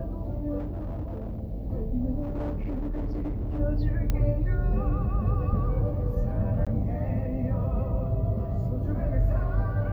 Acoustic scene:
car